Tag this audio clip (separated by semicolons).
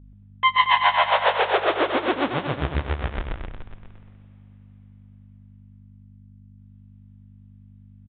broadcast; chord; deejay; dj; drop; dub-step; effect; electronic; fall; fx; imaging; instrument; instrumental; interlude; intro; jingle; loop; mix; music; noise; podcast; radio; radioplay; riser; send; sfx; slam; soundeffect; stereo; trailer